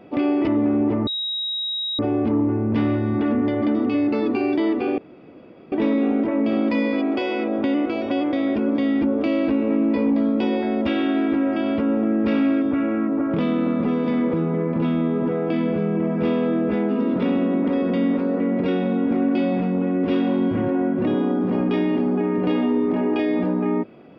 This is qiuet, ambience electroguitar melody, where i used open-chords in clean tone whith using delay (Electro-Harmonix memory toy) and reverberation (Electro-Harmonix holy grail plus) guitar pedals. Record in Cubase, through "presonus inspire 1394". Melodic.
Ambience, ambient, Chords, delay, echo, effect, electric-guitar, experimental, guitar, melodic, music, qiuet, song, sound